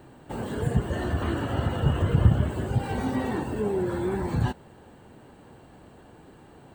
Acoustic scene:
residential area